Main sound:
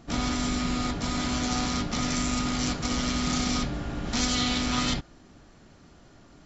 slide rail